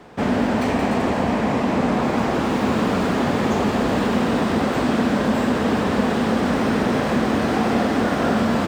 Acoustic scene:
subway station